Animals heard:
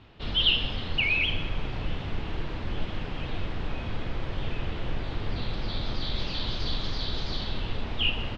Ovenbird, Red-eyed Vireo, Scarlet Tanager